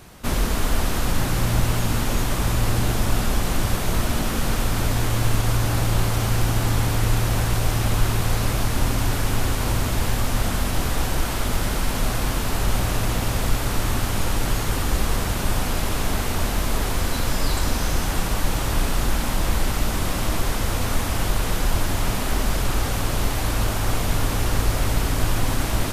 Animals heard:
Black-throated Blue Warbler